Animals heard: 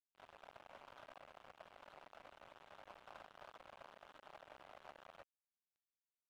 Veery